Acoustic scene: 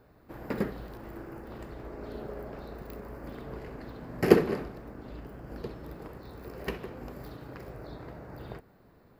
residential area